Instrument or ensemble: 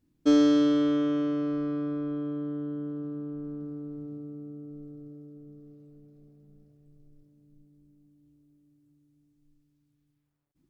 harpsichord